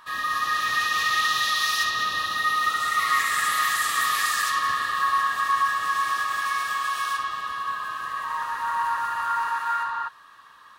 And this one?
Ooh Fantasy deep Vocal Fantasy Ambient SFX 20200929
Ooh Fantasy deep Vocal Fantasy Ambient SFX
SFX conversion Edited: Adobe + FXs + Mastered
psychedelic, design, Ooh, vibrating, soundscapes, dreamlike, reverb, deep, Ambience, Vocal, SFX, dream, Ambient, preamp, Strange, unearthly, Fantasy, bizarre, cool, enormous, Horror